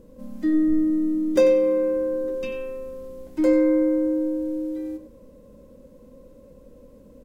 Harp Improvisation Just Take the pieces you need Raw from recording
Harp, Strings, Koto, Plucked, Ethnic, Harfe, Improvisation